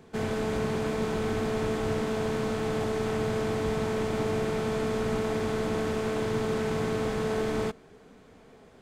Bathroom Fan Ventilator
Fan / Ventilator in a bathroom;
turned on - running - turned off;
recorded in stereo (ORTF)
bathroom, fan